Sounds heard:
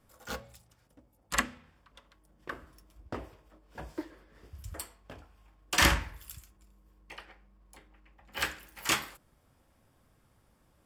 door open close, footsteps, keychain